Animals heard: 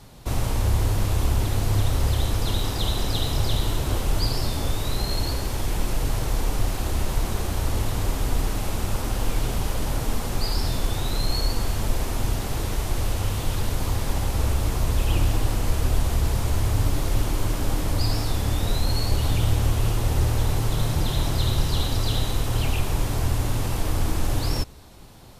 Eastern Wood pewee, Ovenbird, Red-eyed Vireo